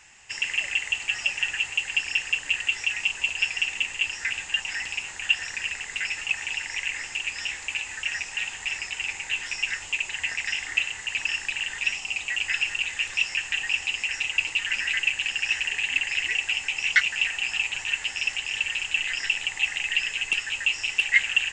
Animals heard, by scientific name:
Boana bischoffi, Leptodactylus latrans, Physalaemus cuvieri